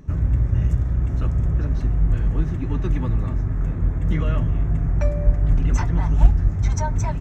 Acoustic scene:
car